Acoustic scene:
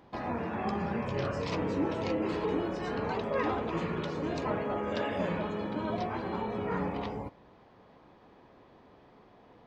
cafe